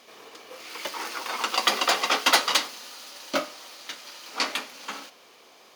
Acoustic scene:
kitchen